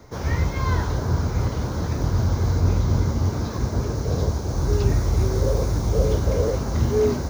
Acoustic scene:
park